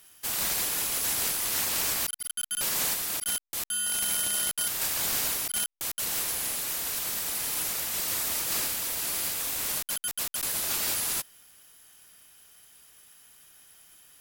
Bad com link sound
A standard distorted communication link with static dips in sound.
communication, frequency, interference, link, noise, radio, signal, static